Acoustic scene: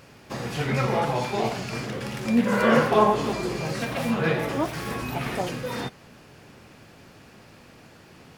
crowded indoor